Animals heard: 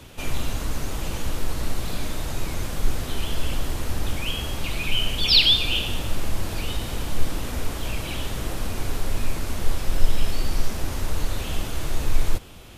Black-and-white Warbler, Black-throated Green Warbler, Blue-headed Vireo